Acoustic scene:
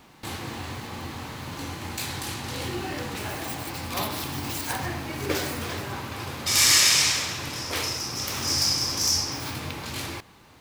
restaurant